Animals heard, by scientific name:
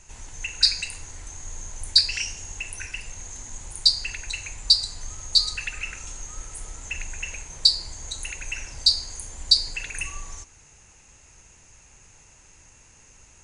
Dendropsophus minutus, Dendropsophus nanus, Leptodactylus podicipinus